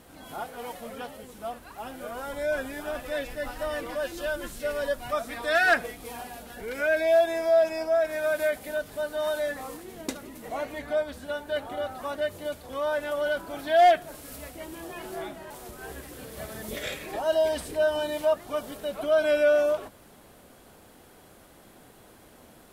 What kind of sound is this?
ambiance marche 3
A market place outside of Paris, voices of buyers,fruits and vegetable sellers, typical french atmosphere. Recorded with a zoom h2n.
french, market-place, France, Paris, language